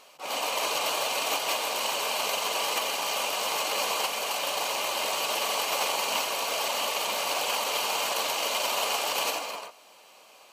Sound of shuffle machine to shuffle cards, used for poker sessions. Please note, that it's empty in this recording, no cards loaded.
cards, motor, poker, shuffle